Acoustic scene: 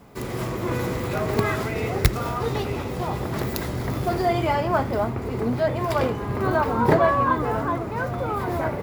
crowded indoor